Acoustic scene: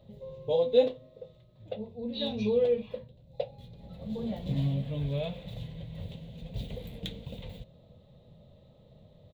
elevator